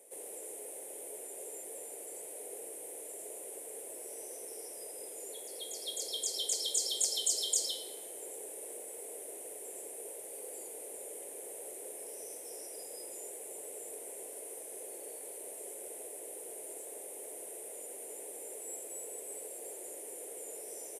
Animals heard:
Black-throated Green Warbler, Golden-crowned Kinglet, Ovenbird